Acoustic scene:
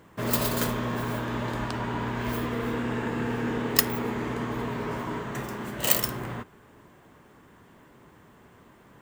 kitchen